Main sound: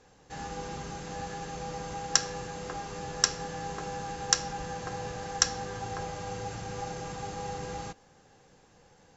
valve